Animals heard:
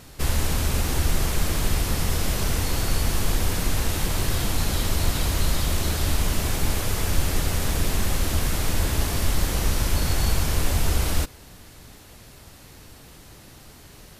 Black-throated Green Warbler, Ovenbird